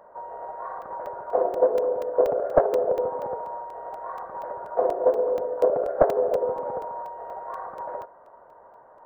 Looped Airport Noise 1
A somewhat tribal-sounding "beat" made by looping a sample from one of my recordings.